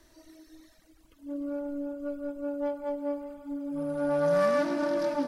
FLUTE intro
I play the flute with an applied echo. A short, melancholy melody could be used as an intro or outro.